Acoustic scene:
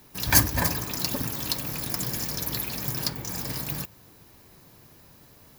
kitchen